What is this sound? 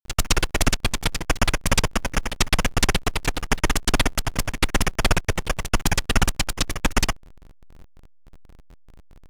Atari FX 07
Soundeffects recorded from the Atari ST
Chiptune, Atari, Electronic, Soundeffects, YM2149